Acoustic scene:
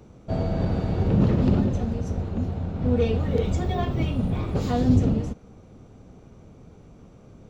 bus